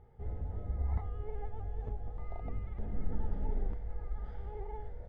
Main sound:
mosquito